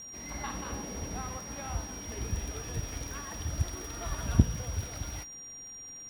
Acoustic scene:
park